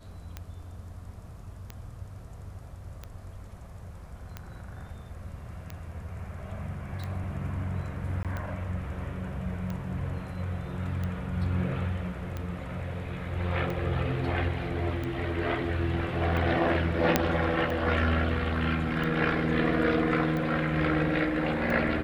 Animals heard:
Black-capped Chickadee, Red-winged Blackbird